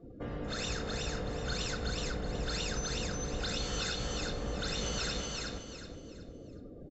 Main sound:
slide rail